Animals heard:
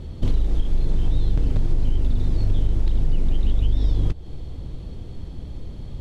Eurasian Skylark, Hawaii Amakihi